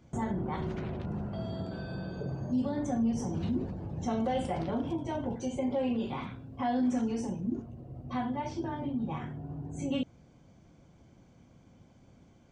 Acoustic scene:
bus